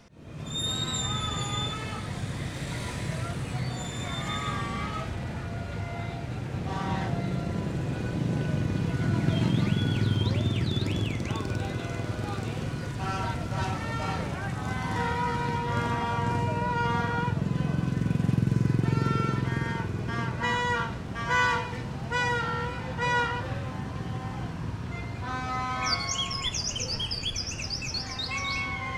LS 33498 PH Street
Street ambience before new year in Philippines.
I made this recording during the afternoon of December 31st of 2016, in a street of Calapan city (Oriental Mindoro, Philippines).
You can hear heavy traffic, many people talking, walking, and using horns.
Recorded with an Olympus LS-3 and a Luhd PM-01M mono microphone (Primo em172).
Fade in/out and high pass filter 120Hz -6dB/oct applied in Audacity.
ambience, city, field-recording, horns, new-year, people, Philippines, street, talking, traffic, vehicles, voices